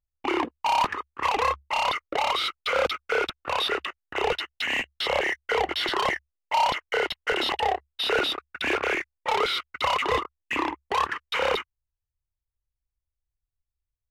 I processed a synthesised voice heavily and made a cool sound with it.